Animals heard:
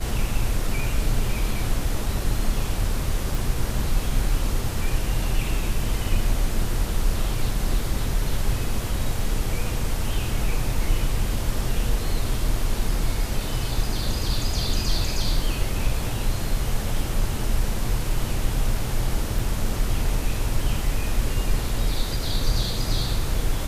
American Robin, Eastern Wood pewee, Hermit Thrush, Ovenbird